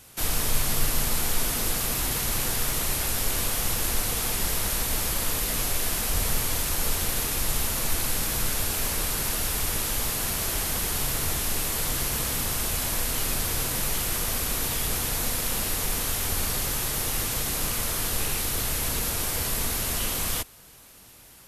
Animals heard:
Eurasian Skylark